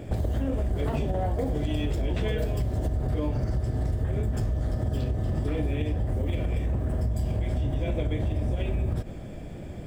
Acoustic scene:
crowded indoor